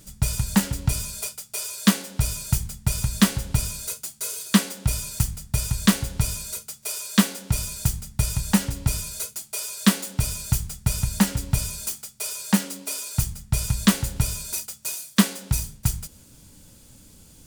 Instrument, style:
drum kit, hiphop